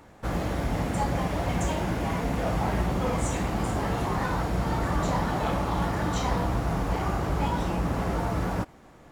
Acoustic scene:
subway station